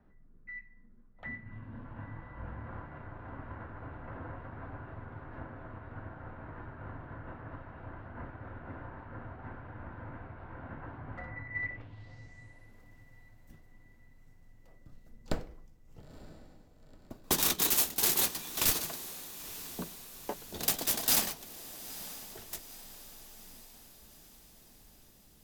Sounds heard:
cutlery dishes, microwave, wardrobe drawer open close